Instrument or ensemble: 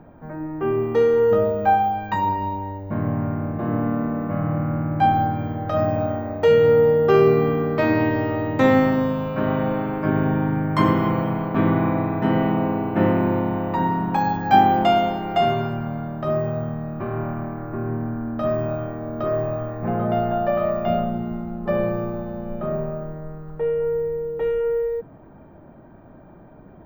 solo piano